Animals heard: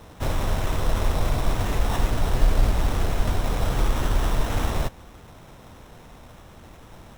Ovenbird